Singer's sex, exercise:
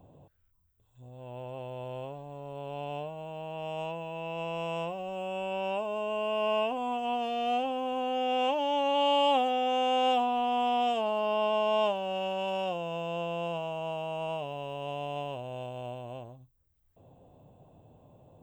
male, scales